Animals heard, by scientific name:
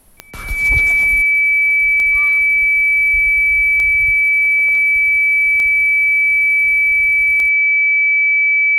Tettigonia viridissima